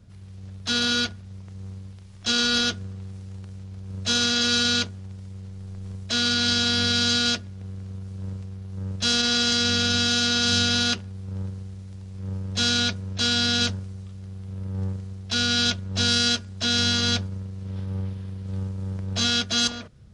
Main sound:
doorbell